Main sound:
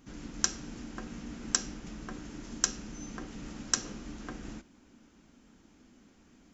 valve